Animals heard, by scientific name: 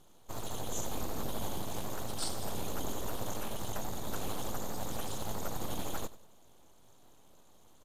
Boana raniceps, Leptodactylus labyrinthicus